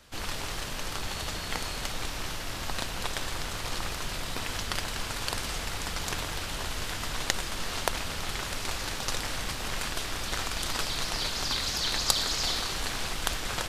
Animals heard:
Black-throated Green Warbler, Ovenbird